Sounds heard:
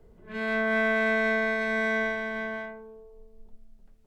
bowed string instrument, musical instrument, music